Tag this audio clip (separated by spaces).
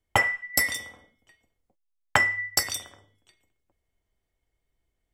breaking dropping falling floor glass glasses ortf xy